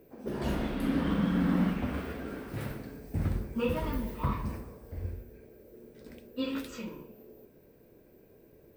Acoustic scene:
elevator